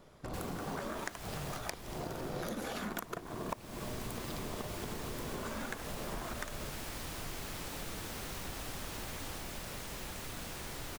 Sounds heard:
skateboard, vehicle